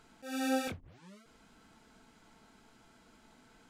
Good day. This atmosphere, texture sound make by Synth1. Hope - you enjoy/helpful
sounddesign, gamesound, fx, gameaudio, sound-design, sfx, effects